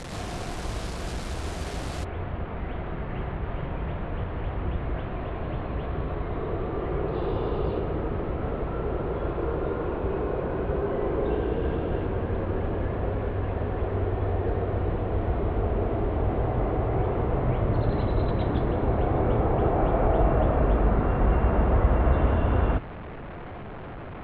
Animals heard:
Northern Cardinal, Red-winged Blackbird